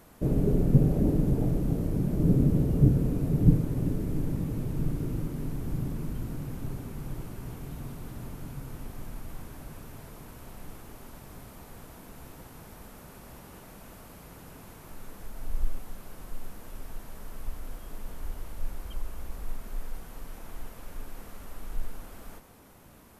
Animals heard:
Hermit Thrush